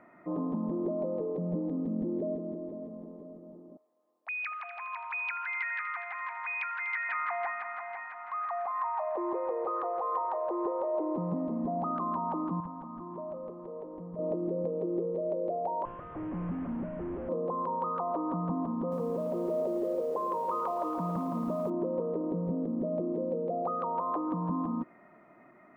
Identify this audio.
A lighthearted bit of synth sound called Space Arp played in F.